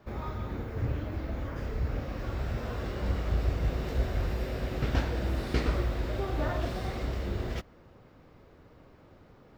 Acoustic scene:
residential area